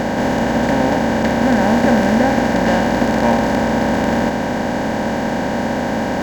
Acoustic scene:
restaurant